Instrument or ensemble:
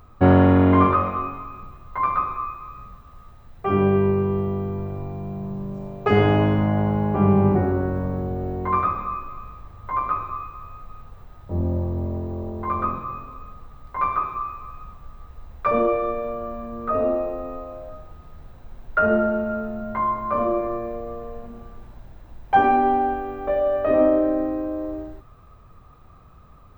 solo piano